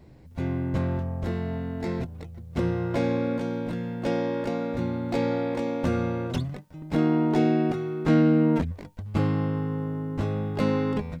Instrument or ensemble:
acoustic guitar